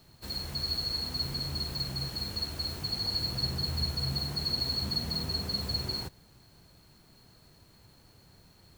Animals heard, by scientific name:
Antaxius kraussii